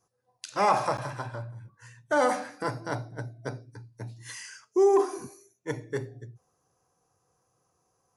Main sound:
laughter